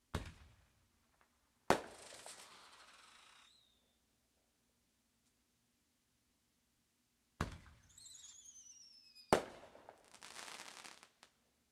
What I thought was the last of the fireworks recorded with laptop and USB microphone... I was wrong.
firecracker, 4th, field-recording, independence, holiday, july